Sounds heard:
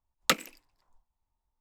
hammer, tools